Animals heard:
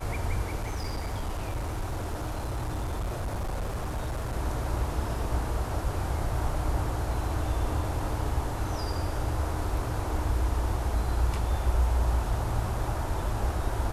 Northern Cardinal, Red-winged Blackbird